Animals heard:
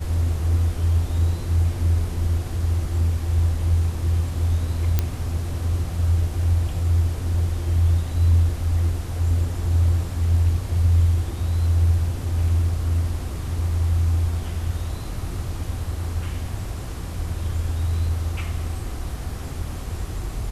Common Grackle